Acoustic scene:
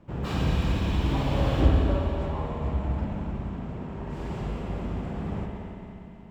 subway